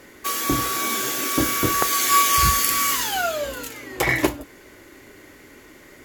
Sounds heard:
vacuum cleaner, wardrobe drawer open close